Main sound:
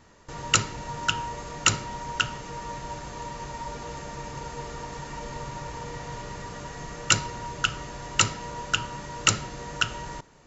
valve